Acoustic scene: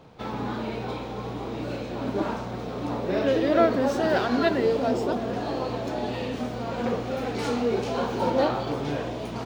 crowded indoor